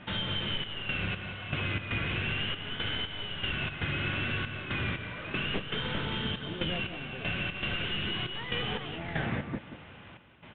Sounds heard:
sawing, tools